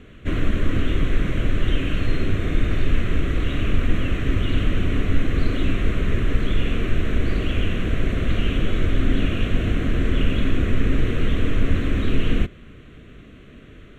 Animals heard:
Black-capped Chickadee, Red-eyed Vireo